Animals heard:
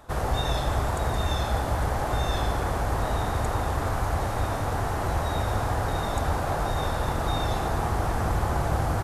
Blue Jay